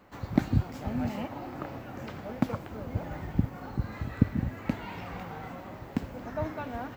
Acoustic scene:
park